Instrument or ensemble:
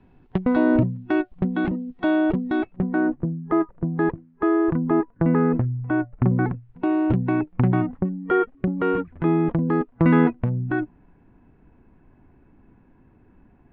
acoustic guitar